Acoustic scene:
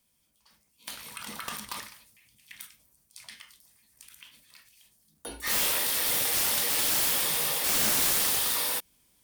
restroom